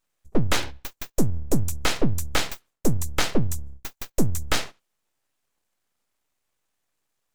beat2 90BPM
dance, stabs, broadcast, music, loop, drop, chord, move, dancing, background, stereo, club, sample, sound, rap, part, interlude, pattern, beat, intro, disco, podcast, radio, pbm, instrumental, trailer, mix, jingle, hip-hop